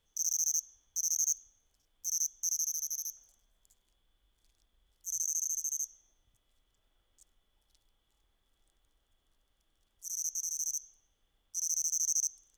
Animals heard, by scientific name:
Svercus palmetorum